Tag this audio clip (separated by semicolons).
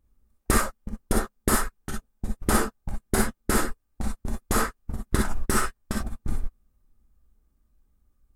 noise-gate; clap; Dare-19; crispy; 120-bpm; claps; loop; rhythm; beatbox